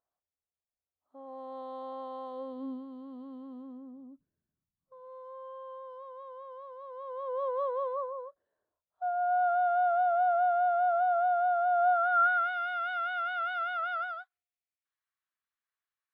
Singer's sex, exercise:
female, long tones